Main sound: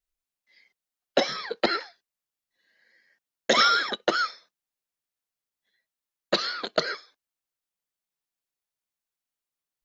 cough